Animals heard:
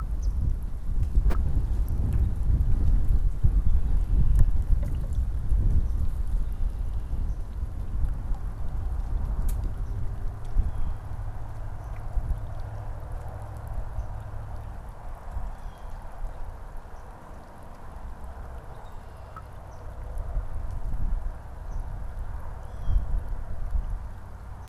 Blue Jay, Red-winged Blackbird, Swamp Sparrow